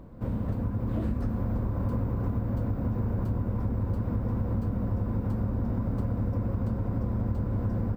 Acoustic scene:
bus